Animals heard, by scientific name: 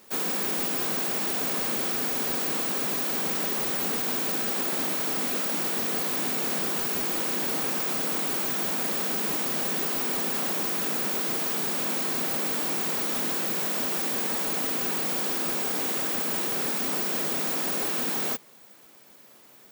Chorthippus biguttulus